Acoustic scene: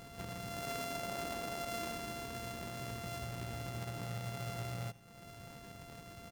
elevator